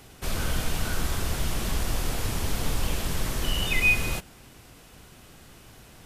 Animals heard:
American Crow, American Robin, Red-eyed Vireo, Wood Thrush